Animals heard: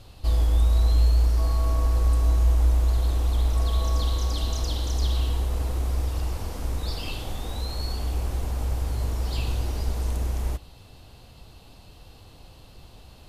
Black-throated Blue Warbler, Eastern Wood pewee, Ovenbird, Red-eyed Vireo